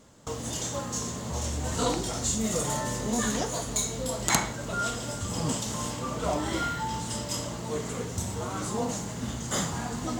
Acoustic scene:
cafe